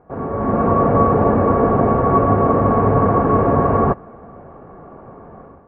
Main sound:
fan